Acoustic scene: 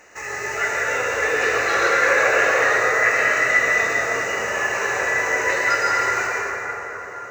restaurant